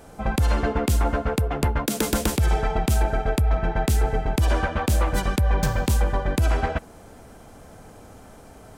Synthwave 120bpm
This sound was created with layering and frequency processing.
BPM 120
Synthwave, Beat, 120bpm, Music, Loop, Vintage, Retrowave, LoFi, Background, Dance, Electro